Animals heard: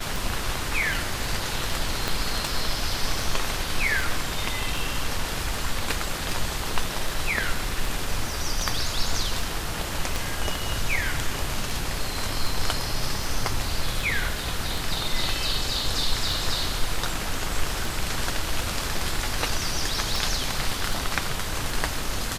Black-throated Blue Warbler, Blackburnian Warbler, Chestnut-sided Warbler, Ovenbird, Veery, Wood Thrush